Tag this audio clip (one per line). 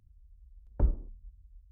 Body
Bump
thud